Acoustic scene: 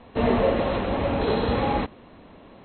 subway station